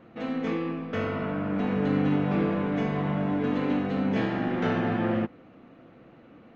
sad orchestration with, Piano and string ensemble, created in Fl Studio, by twintunes
cinematic, piano, Sad